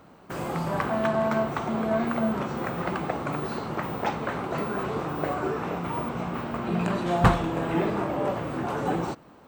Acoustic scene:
cafe